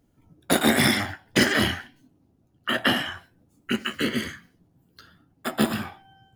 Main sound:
throat clearing